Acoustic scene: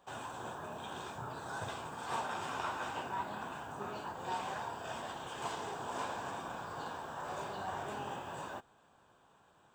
residential area